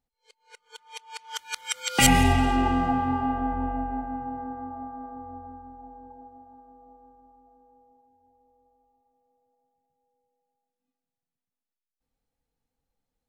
Deep Cympact 2
Tweaked percussion and cymbal sounds combined with synths and effects.
Abstract, Impact, Effect, Tense, Rising, Cymbal, Deep